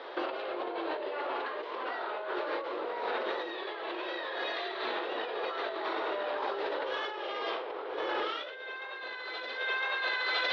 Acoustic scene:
cafe